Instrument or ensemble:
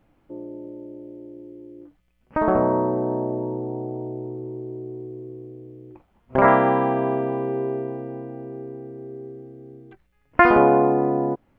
electric guitar